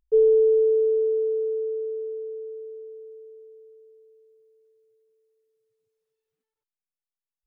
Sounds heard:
keyboard (musical), musical instrument, music